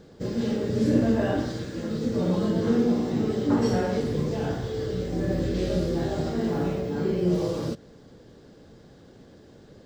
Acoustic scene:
crowded indoor